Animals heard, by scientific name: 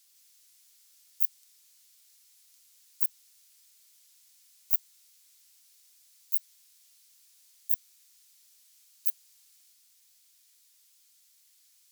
Phaneroptera falcata